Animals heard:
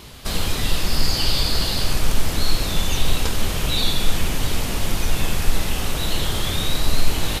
Blue-headed Vireo, Eastern Wood pewee, Ovenbird, Pine Warbler, Red-eyed Vireo